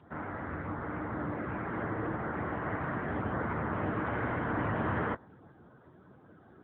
spaceship fly over
The possible sounds of a massive ship hovering from above
alien, ambience, sci-fi, spaceship, drone, space, deep, atmosphere